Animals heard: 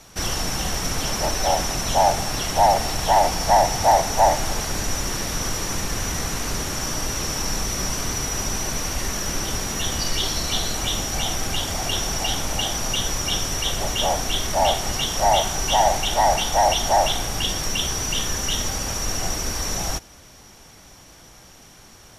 Gray Apalis, Hartlaub's Turaco